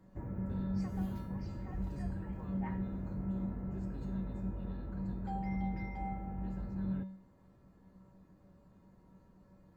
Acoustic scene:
car